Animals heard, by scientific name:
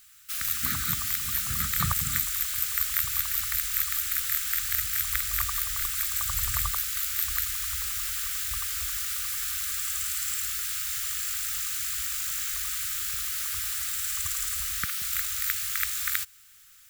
Metrioptera brachyptera